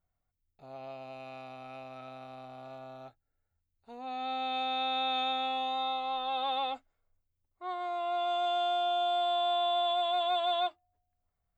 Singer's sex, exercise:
male, long tones